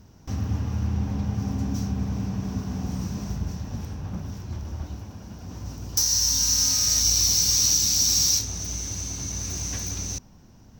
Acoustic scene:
bus